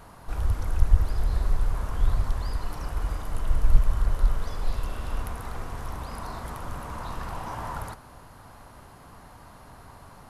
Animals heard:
Eastern Phoebe, Red-winged Blackbird